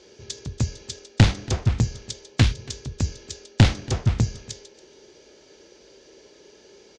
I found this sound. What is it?
hot drop
Chiled out little loop constructed with Sonar and NI Battery.